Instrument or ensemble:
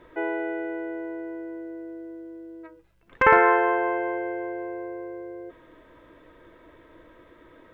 electric guitar